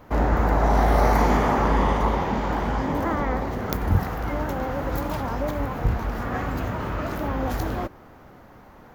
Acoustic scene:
street